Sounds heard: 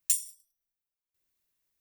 tambourine, percussion, musical instrument, music